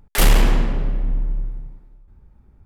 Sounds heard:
slam, door, domestic sounds and home sounds